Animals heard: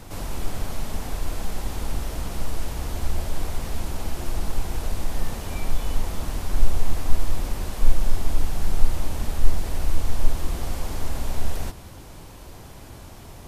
Hermit Thrush